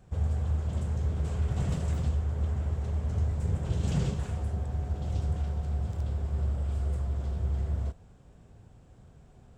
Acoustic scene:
bus